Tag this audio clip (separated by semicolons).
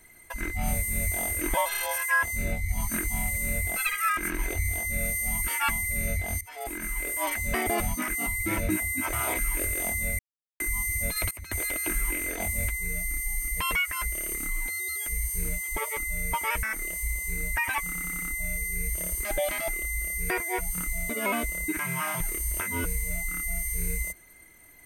spaceship; signal; space; sci-fi; soundesign; commnication; computing; ufo; alien; radio; transmission; retro